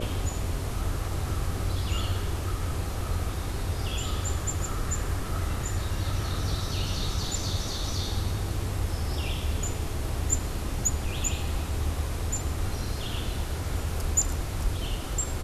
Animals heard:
American Crow, Black-capped Chickadee, Ovenbird, Red-eyed Vireo